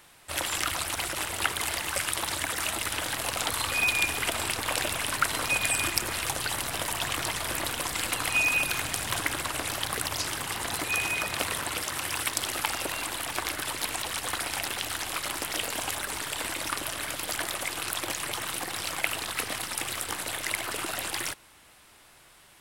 SpringCreekWBirdsApril20th2013
A wonderful spring day in the midwest woods resulted in this recording of a beautiful small creek, deep in the woods...enjoy...you will also hear various birds from time to time.
I used my H4N and its internal microphones.